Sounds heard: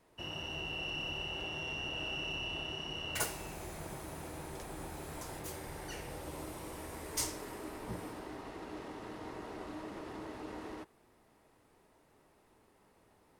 train, rail transport, vehicle